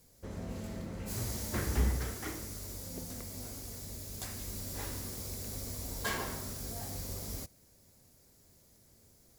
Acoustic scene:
subway station